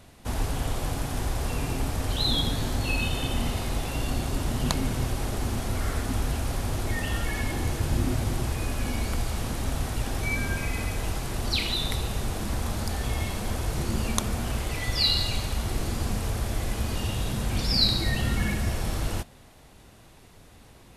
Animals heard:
Blue-headed Vireo, Wood Thrush